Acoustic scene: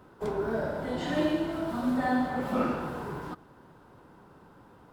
subway station